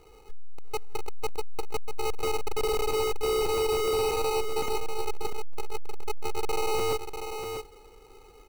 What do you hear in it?
I generated a 440 sine wave in audacity and heavily processed it. It sounds like a radio that is breaking up.